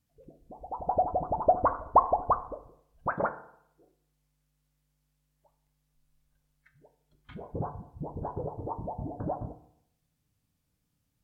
This is sort of a cartoon sound recorded with a PG 58 from SHURE.
It was made by wiggling and deforming a carbon fiber rectangle.